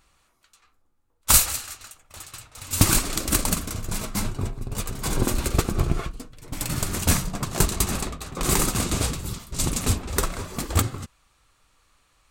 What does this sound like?
Running aluminum foil over the mic.
aluminum, foil, metal